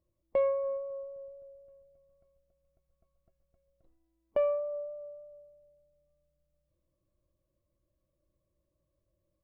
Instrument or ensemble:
electric guitar